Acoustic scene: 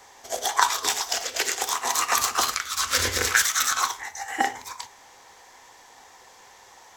restroom